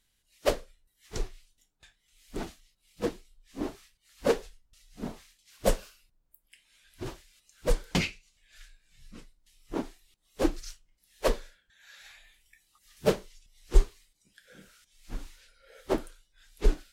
Swoops for fight etc
Some shwooshes i made for a shot film of mine